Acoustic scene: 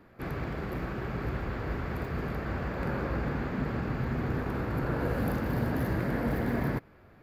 street